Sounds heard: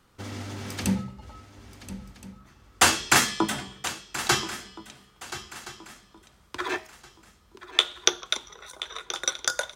coffee machine, cutlery dishes